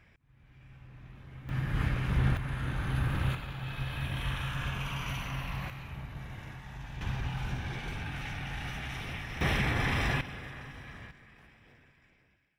snowmobiles pull away far